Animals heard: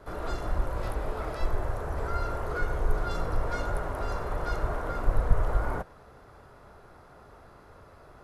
Canada Goose, Red-winged Blackbird